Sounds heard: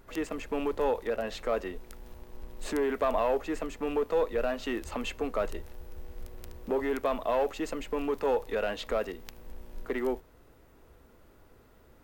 crackle